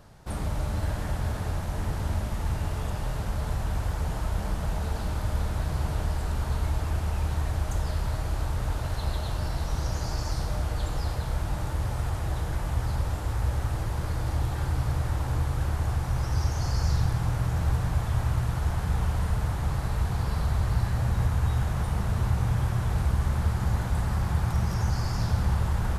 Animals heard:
American Goldfinch, Chestnut-sided Warbler